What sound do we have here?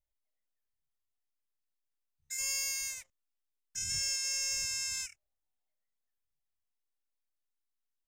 baby deer4
Sound of a fawn crying, made by changing the pitch and tempt of a lamb crying
forest-animal, fawn